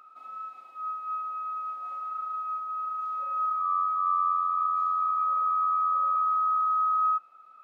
a shotgun mike and speakers + amp